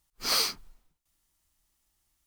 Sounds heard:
breathing, respiratory sounds